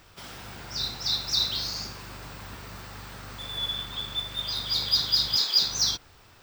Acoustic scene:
park